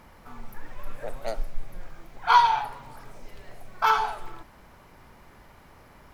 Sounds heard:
fowl, livestock and farm animals and working animals, animal